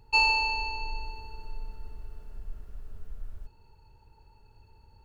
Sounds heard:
keyboard (musical), musical instrument, music